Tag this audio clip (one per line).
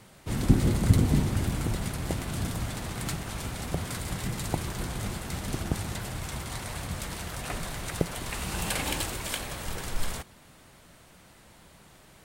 thunder
rain
field-recording